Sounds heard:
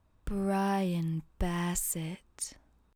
human voice